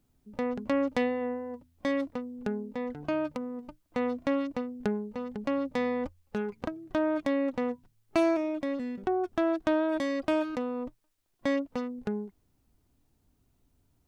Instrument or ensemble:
acoustic guitar